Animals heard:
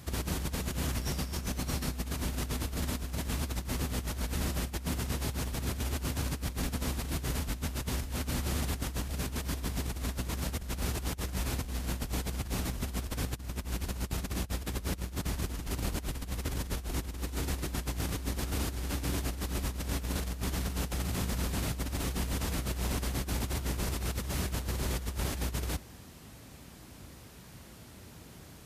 Brown Creeper